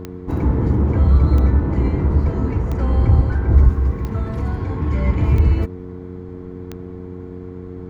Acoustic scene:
car